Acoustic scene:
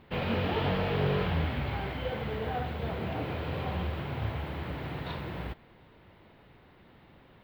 residential area